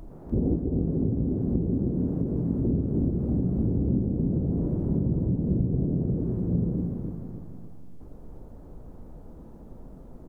Distant Thunder 3
Sudden boom of distant thunder. Short and subtle. Makes for good storm background noise or as part of a large explosion's reverberation.
A bit low quality and is intended to be played at a low volume.
Recorded with a H4n Pro (built-in mics) 16/10/2019
Edited with Audacity (v2.3.2) 22/07/2021